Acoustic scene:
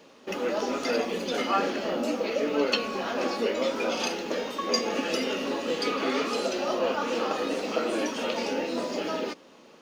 restaurant